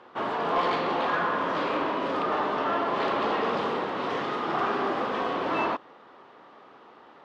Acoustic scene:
crowded indoor